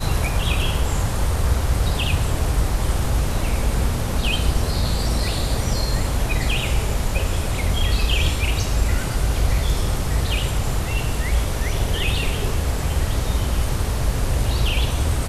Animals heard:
Common Yellowthroat, Gray Catbird, Red-eyed Vireo